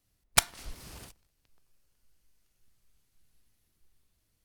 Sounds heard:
fire